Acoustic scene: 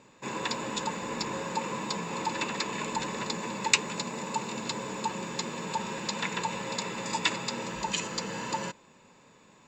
car